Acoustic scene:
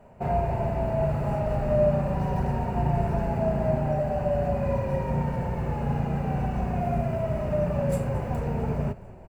subway